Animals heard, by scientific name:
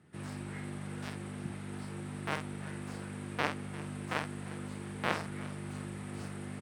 Poecilimon veluchianus